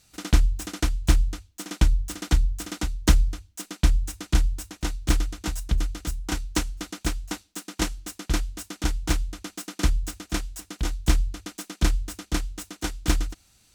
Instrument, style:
drum kit, jazz